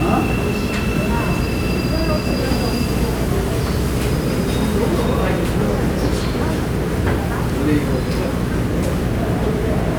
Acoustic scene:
subway station